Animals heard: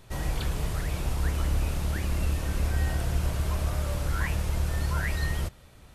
Slate-colored Boubou, Sulphur-breasted Bushshrike